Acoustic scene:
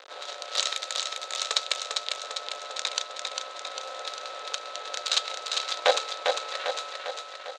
kitchen